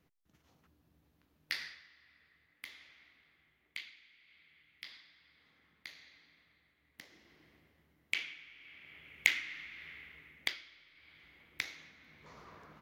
snapping in stairway
Fingersnapping in a stairway with a lot of echo